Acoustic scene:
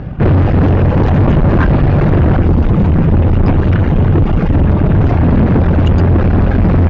car